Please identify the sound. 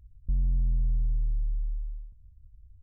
some 808 i made in serum.
sorry but i dont know the key.